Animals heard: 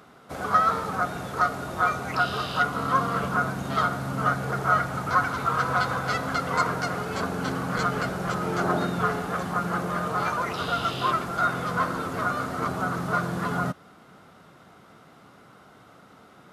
Blue Jay, Canada Goose, Red-winged Blackbird